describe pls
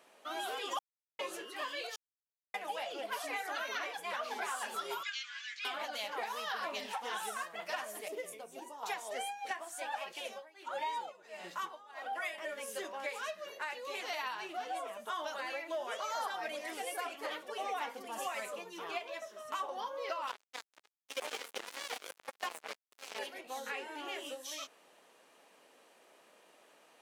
Shrieks and Squeals
Recording of six women chatting excitedly among themselves. Recorded on a portable MiniDisc machine for a theatre production.
Shrieks, Squeals, Excited-Voices